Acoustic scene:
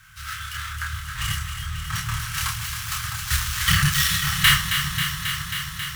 kitchen